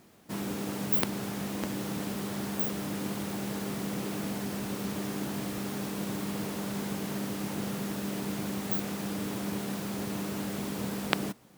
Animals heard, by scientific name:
Poecilimon thessalicus